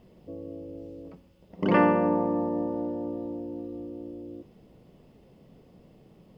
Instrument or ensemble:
electric guitar